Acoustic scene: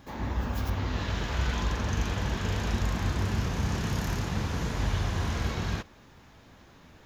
residential area